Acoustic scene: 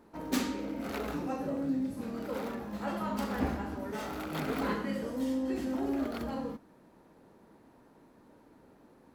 cafe